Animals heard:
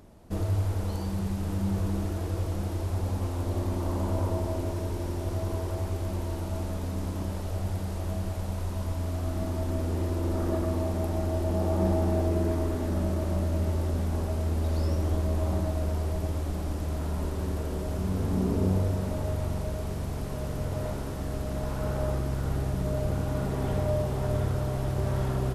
American Goldfinch